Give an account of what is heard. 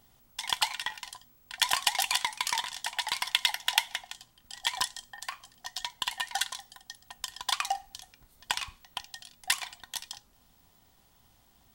You guessed it, ice cubes in a plastic cup! Recorded with usb mic to laptop!
cup, plastic, ice, foley, cube